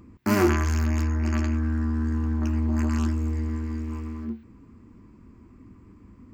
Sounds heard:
musical instrument, music